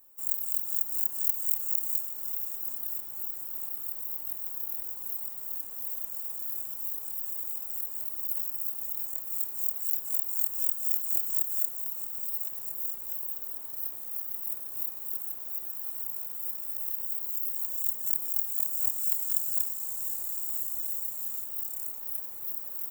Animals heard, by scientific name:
Pseudochorthippus parallelus